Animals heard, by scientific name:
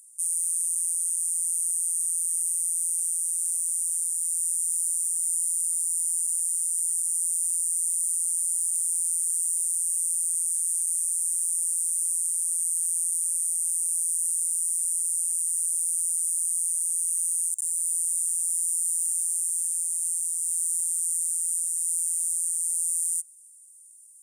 Diceroprocta eugraphica